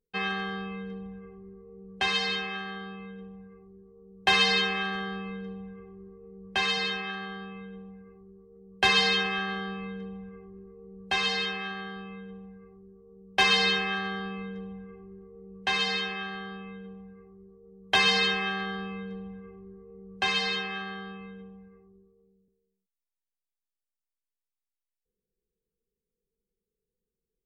This is a swinging English tuned bell. Another good call bell. Hope you enjoy.
Bells, Church